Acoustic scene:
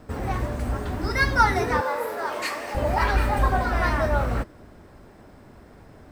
park